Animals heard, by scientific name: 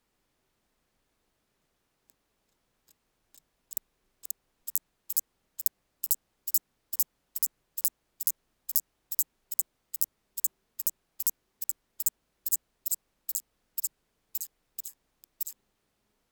Thyreonotus corsicus